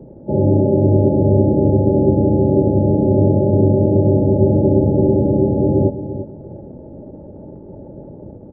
BeeOne Loop 20130528-143602
Mad Loop made with our BeeOne software.
For Attributon use: "made with HSE BeeOne"
Request more specific loops (PM or e-mail)
background, ambient, experimental, loop, electronic